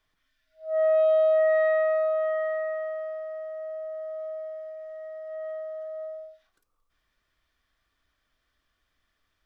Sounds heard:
wind instrument and woodwind instrument, musical instrument, music